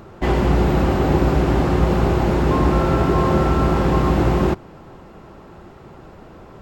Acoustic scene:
subway